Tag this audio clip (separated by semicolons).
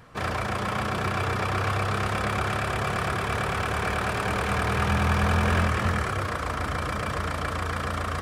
car; cars; city; clunk; diesel; drive; driving; effect; engine; golf; malfunction; mechanical; noise; problem; road; sound; street; traffic; vehicle; volkswagen